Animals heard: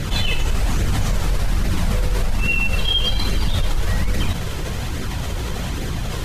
Black-and-white Warbler, Hermit Thrush, Mourning Dove